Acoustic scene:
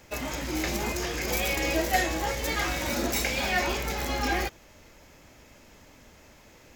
crowded indoor